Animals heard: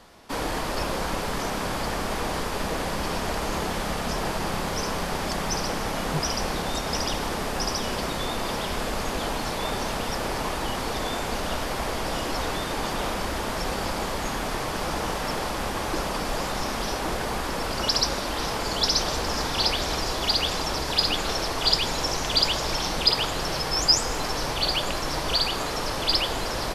Cabanis's Wren